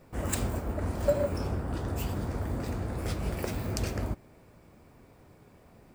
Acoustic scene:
residential area